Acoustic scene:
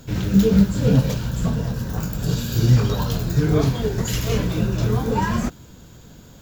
crowded indoor